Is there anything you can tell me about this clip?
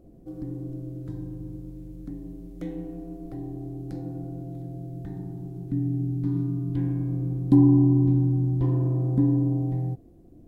Large Indonesian Gong
Gong, Indonesian, large